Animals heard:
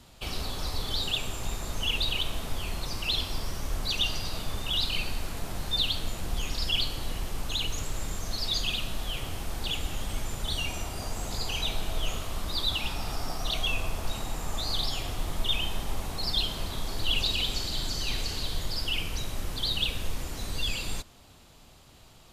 Black-capped Chickadee, Black-throated Blue Warbler, Blackburnian Warbler, Brown Creeper, Eastern Wood pewee, Ovenbird, Red-eyed Vireo